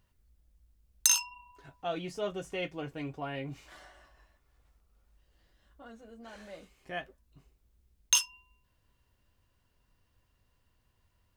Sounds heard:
chink and clink, glass